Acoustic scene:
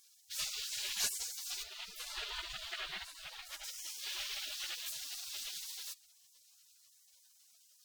subway station